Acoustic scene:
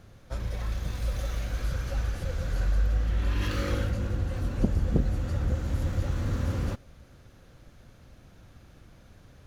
car